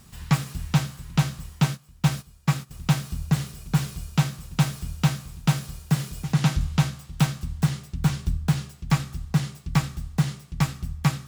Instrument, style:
drum kit, punk